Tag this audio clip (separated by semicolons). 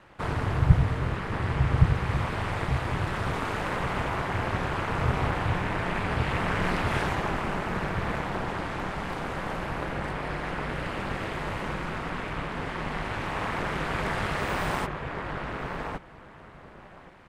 2012; bridge; cars; noise; Omsk; roar; rumble; Russia